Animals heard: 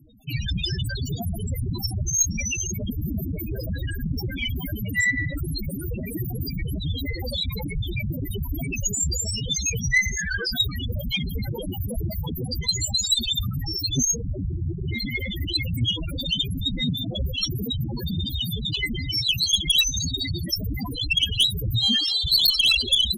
Superb Starling